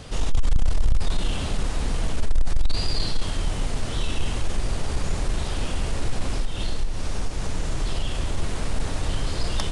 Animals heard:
Eastern Wood pewee, Northern Parula, Red-eyed Vireo